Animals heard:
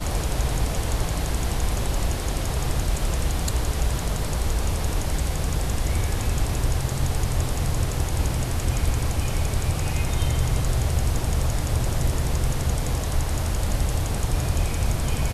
American Robin, Wood Thrush